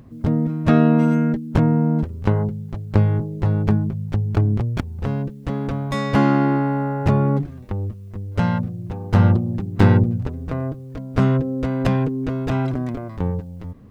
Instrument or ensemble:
acoustic guitar